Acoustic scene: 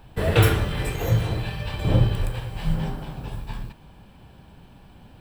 elevator